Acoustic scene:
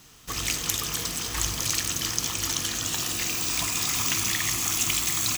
restroom